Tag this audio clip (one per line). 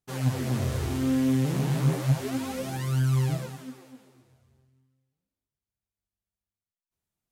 electronic
hard
lead
multi-sample
phaser
synth
waldorf